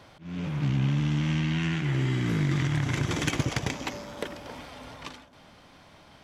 motorcycle dirt bike motocross pull up fast smooth cool kick stand down